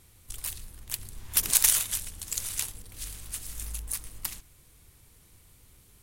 Sound of someone who’s making gardening. Sound recorded with a ZOOM H4N Pro and a Rycote Mini Wind Screen.
Son de quelqu’un faisant du jardinage. Son enregistré avec un ZOOM H4N Pro et une bonnette Rycote Mini Wind Screen.
countryside, garden, gardening, ground, rake, shovel